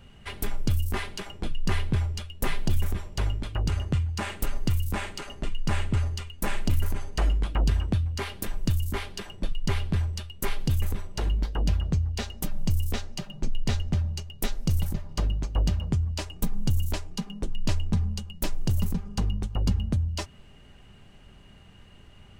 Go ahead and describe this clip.
Drum loop and hit Fx.
Edited in Ableton live,Silenth1 Synth.
dub-step, fx, bounce, techno, Drum, electro, hit, rave, house, loop, dance, minimal, effect, club, glitch-hop